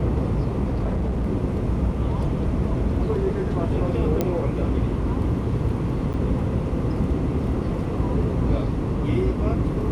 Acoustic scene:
subway